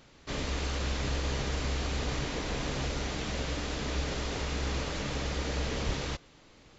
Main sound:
fan